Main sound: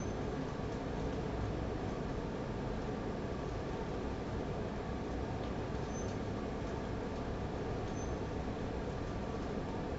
fan